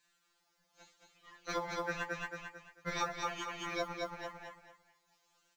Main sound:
cough